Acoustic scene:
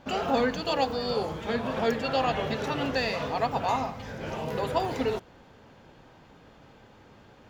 crowded indoor